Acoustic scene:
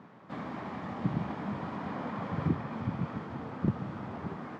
residential area